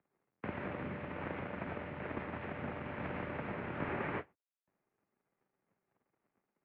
The sound a vinyl record player makes as the needle seeks the start of a music track on a 12" vinyl disc I found it on a music file I've just discovered.